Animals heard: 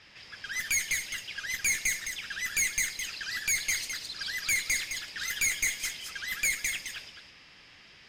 D'Arnaud's Barbet